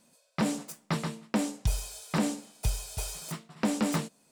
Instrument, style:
drum kit, neworleans